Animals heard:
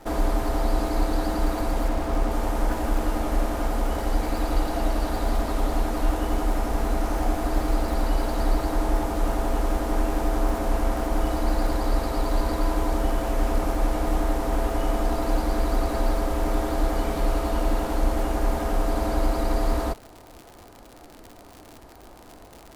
Common Yellowthroat, Pine Warbler